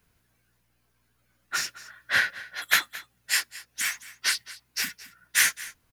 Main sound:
sniff